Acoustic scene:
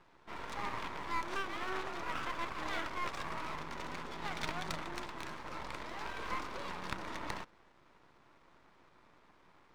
park